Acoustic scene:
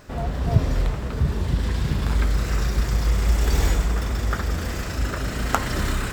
street